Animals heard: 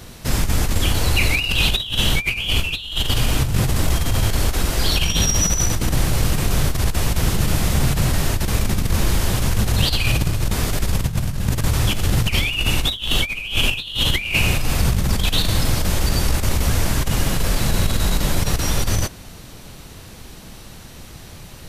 Black-throated Green Warbler, Red-eyed Vireo, Scarlet Tanager, Winter Wren